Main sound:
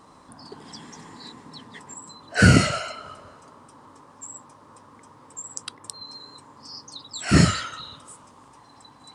sigh